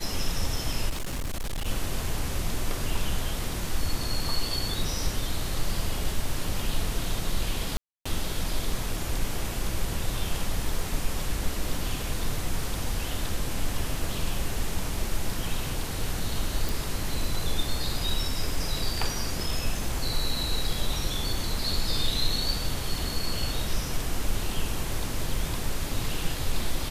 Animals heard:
Black-throated Blue Warbler, Black-throated Green Warbler, Eastern Wood pewee, Ovenbird, Red-eyed Vireo, Winter Wren